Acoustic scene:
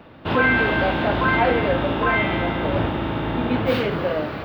subway